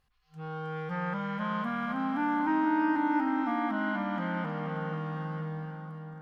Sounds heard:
wind instrument and woodwind instrument, musical instrument, music